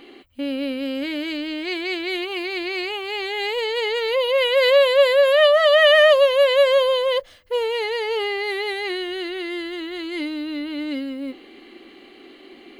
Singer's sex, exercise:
female, scales